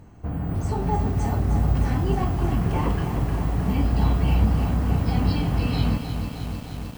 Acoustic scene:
bus